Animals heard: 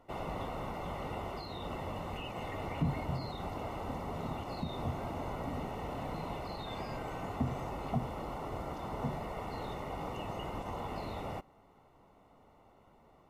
Pale White-eye